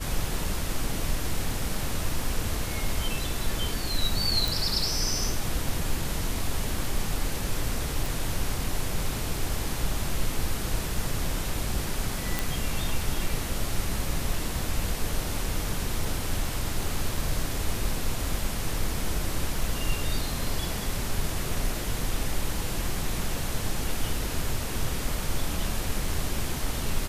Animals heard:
Black-throated Blue Warbler, Hermit Thrush, Red-eyed Vireo